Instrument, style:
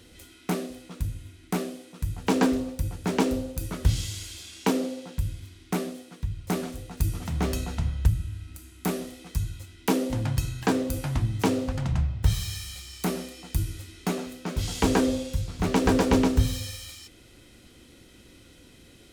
drum kit, funk